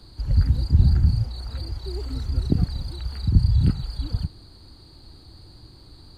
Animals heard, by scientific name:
Gryllus campestris